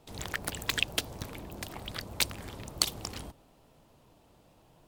Wet Steps on Liquid and Dirt
dirt, feet, foley, foot, foots, footstep, footsteps, liquid, run, running, step, steps, walk, walking, water, wet